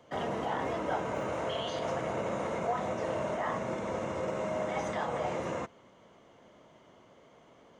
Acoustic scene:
subway